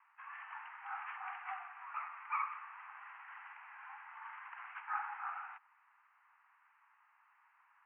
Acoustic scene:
residential area